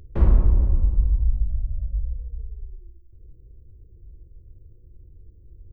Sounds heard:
boom, explosion